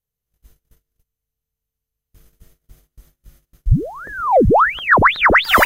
tiedonymppaaja - knowledge forcer
scifi sound used as some kind of knowledge transfer into brain. Canbe used as some kind of computer system or other scifi thing.
scifi, space